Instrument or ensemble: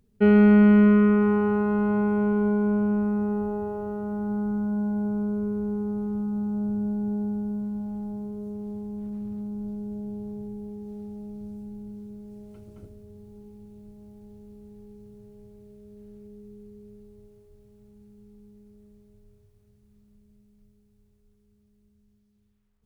grand piano